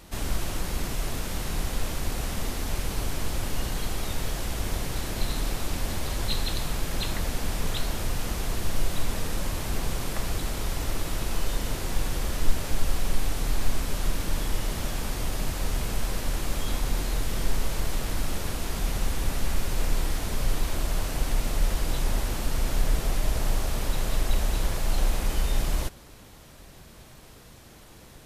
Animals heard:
Hermit Thrush, Red Crossbill